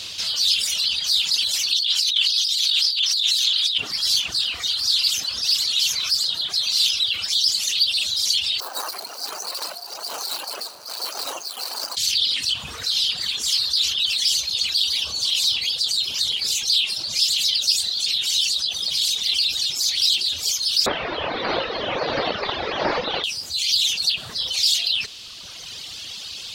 Birds singing at dawn, 6 o'clock, summer in a garden in a residential area, all of the birds in a three close of the microphone.
Recorded with a Soundfield SPS200 microphone in a Sound Devices 788T recorder, processed in Nuendo 10.3 with Harpex-X
5.1 (L, R, C, Sub, Ls, Rs)